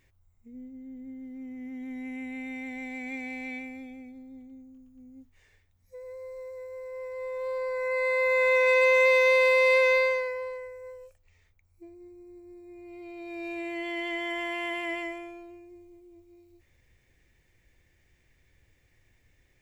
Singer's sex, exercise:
male, long tones